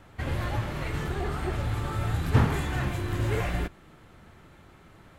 toronto chinatown
Walking through Chinatown in Toronto, past lots of street vendors and crowded streets.Recorded with Sound Professional in-ear binaural mics into Zoom H4.
field-recording, people, traffic, canada, crowd, street, city, noise, binaural, toronto, phonography, outside